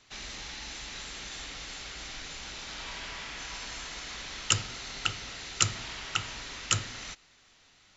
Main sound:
valve